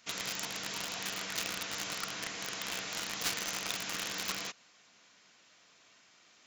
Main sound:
pump